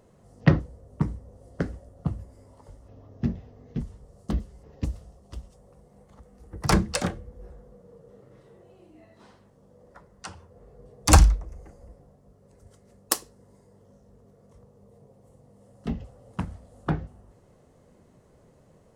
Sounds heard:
door open close, footsteps, light switch